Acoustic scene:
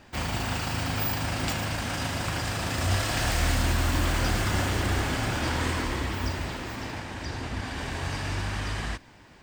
residential area